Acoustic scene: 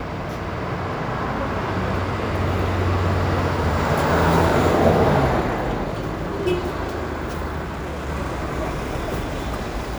residential area